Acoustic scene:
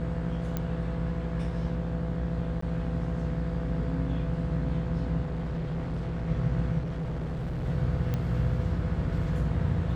bus